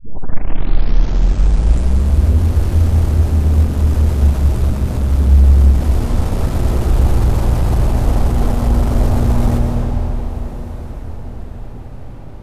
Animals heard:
Townsend's Warbler